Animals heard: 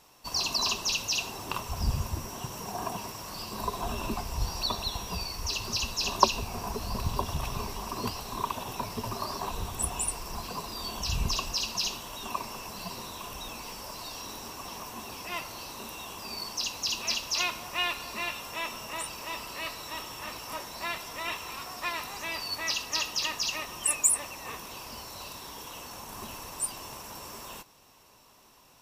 Cinnamon Bracken-Warbler, Silvery-cheeked Hornbill, White-eyed Slaty-Flycatcher